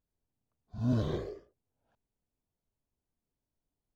Deep Groan 2
Deep Groan Creature Monster
Groan, Monster, Creature